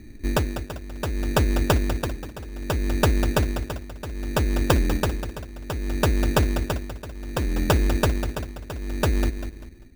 distiorted kick1
distortion, hard, hardcore, hardstyle, kick, tekno